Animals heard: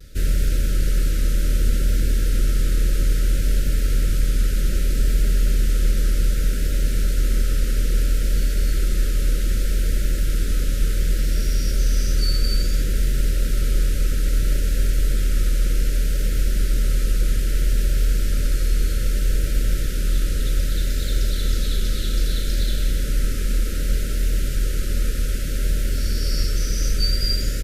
Black-throated Green Warbler, Ovenbird